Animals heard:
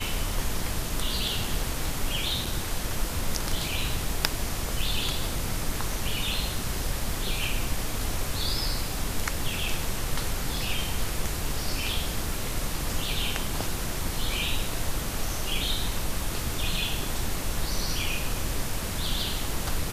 Red-eyed Vireo